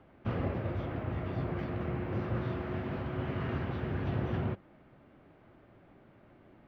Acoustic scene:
bus